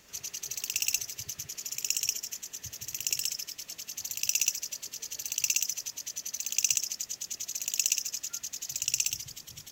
Night sounds in an Indian forest
ambience, location, sound